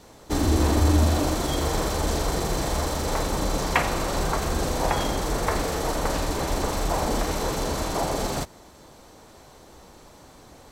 fan helsinki forumtunnelist
A fan with an interesting scrambling pattern. It's amazingly loud! Some footsteps and other "dirt" can also be heard, but this gives some contrast to how loud the fan actually is. Field recording from Helsinki, Finland.
Check the Geotag!
city, listen-to-helsinki, noise, ambience, tunnel, fan